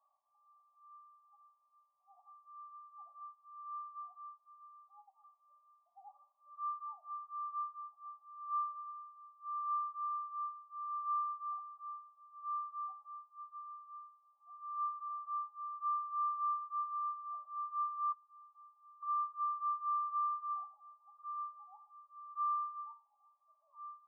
Wine Glass Resonance
A wine glass made to resonate by running a wet finger around the rim of the glass. This recording has slight clicks as the camera uses the automatic gain control. I would not recommend this for serious recording. Recorded on a Canon D550 camera.